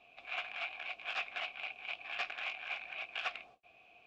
Tape Pill Bottle 7
Lo-fi tape samples at your disposal.
lofi, collab-2, bottle, Jordan-Mills